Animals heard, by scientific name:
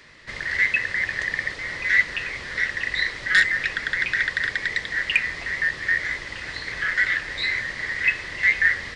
Boana bischoffi